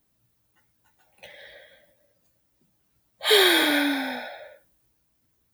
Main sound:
sigh